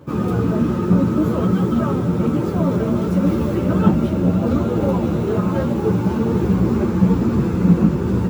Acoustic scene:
subway